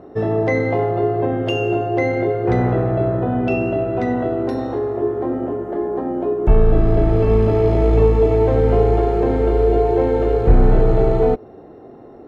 Dark loops 202 piano Remix (By: Josefpres)
Remixed tracks:
Remix Track: 1
Genre: Horror
horror, loop, remix